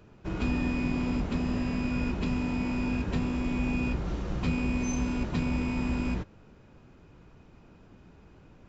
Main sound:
slide rail